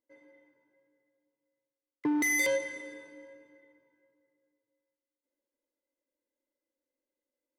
Future Alarm
Alarm SFX.
Created with Max For Cats Pallas.
Added some space with reverb.
Created just for fun.
Hope u like it.
future, Synthesis, war, disaster, sos, alert, Alarm